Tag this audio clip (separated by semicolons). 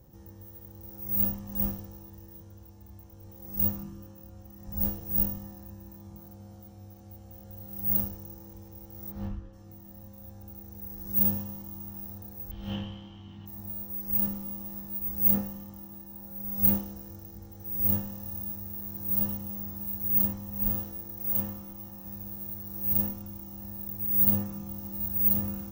light-saber; weapons; sfx; sci-fi